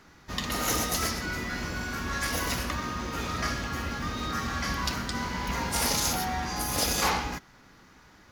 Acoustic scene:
restaurant